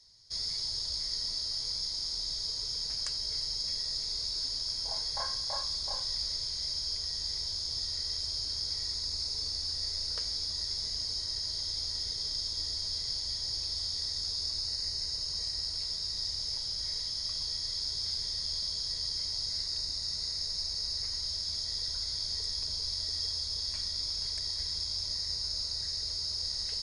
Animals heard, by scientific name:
Boana lundii